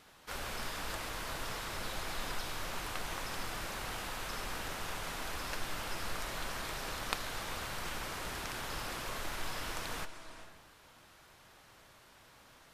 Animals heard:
Ovenbird